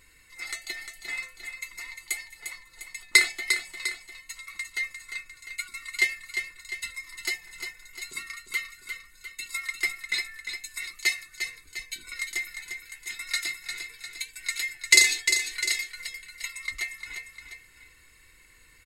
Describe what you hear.
METLImpt Sai Weapon Foley Scrape, Glass Bowl, Long
I recorded my Sai to get a variety of metal impacts, tones, rings, clangs and scrapes.
metal, strike, impact